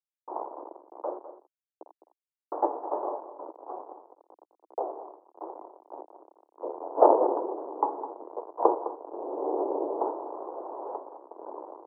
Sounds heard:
footsteps, wardrobe drawer open close, window open close